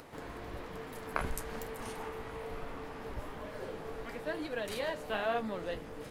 amsterdam drone 1
Drone coming from a huge car-park ventilation system at Museumplein in Amsterdam.
After recording the drone, I turned 180º and I went towards the Stedelijk Museum.
Recorded with a zoom h1n.
amsterdam, drone, field-recording, hypnotic, real, soundscape, ventilation